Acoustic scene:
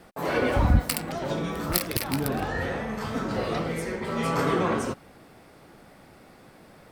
crowded indoor